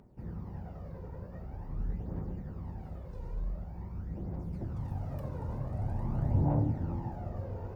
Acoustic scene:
bus